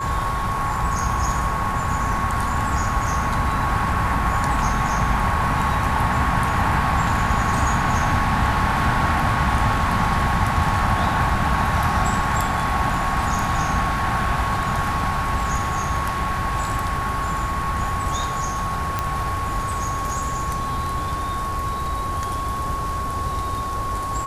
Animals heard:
Black-capped Chickadee, unidentified bird